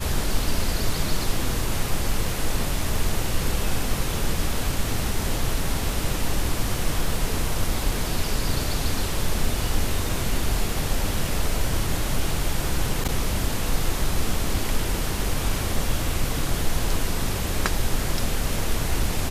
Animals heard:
Chestnut-sided Warbler